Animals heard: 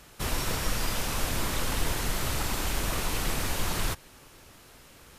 Black-throated Green Warbler, Cedar Waxwing